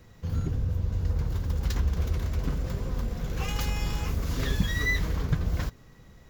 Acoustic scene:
bus